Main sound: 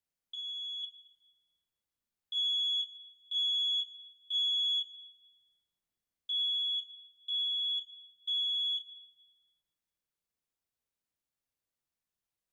alarm